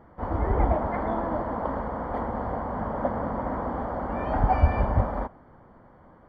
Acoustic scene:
residential area